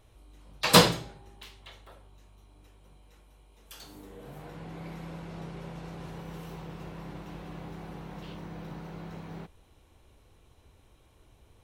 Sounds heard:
microwave